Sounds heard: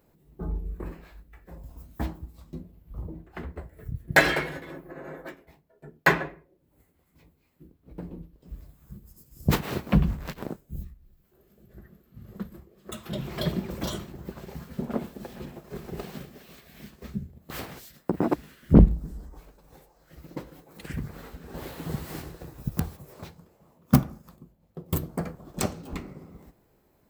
door open close, footsteps, wardrobe drawer open close